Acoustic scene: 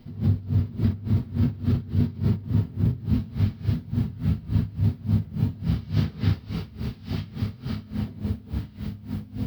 car